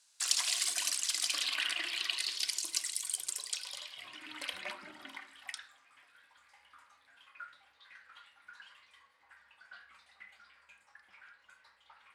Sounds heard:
trickle and dribble, toilet flush, pour, liquid, domestic sounds and home sounds